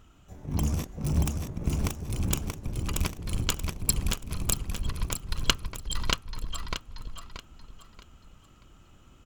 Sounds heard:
mechanisms